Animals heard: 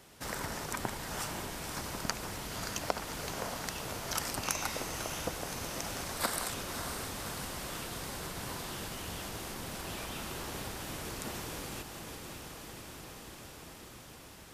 Red-eyed Vireo